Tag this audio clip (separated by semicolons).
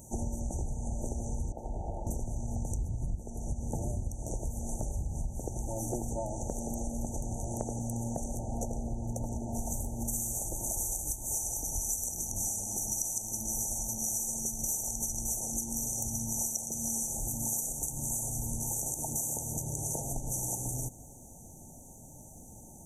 field-recording; walking; dog